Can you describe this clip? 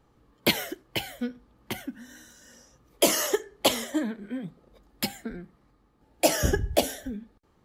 coughing on coffee
Right before recording a long, spooky exhale into my coffee cup, a little bit of coffee went down the wrong tube... but I'm okay :)
coughing, hack, hacking